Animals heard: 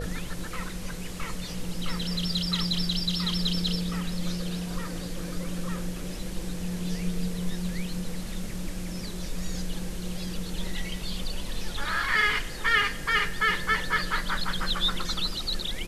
Erckel's Francolin, Hawaii Amakihi, Warbling White-eye